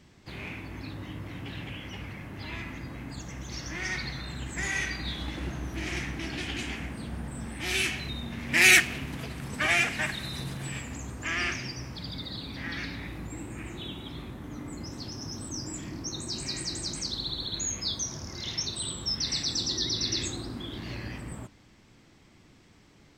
London Park by tree lined Pond
Recorded using Zoom H4N on parkland in suburban London. Sounds associated with a small pond including waterfowl (Ducks Geese etc..)and typical London birds in the background.
Sunny Day in April
birds, water, london, atmosphere, waterfowl, pond, park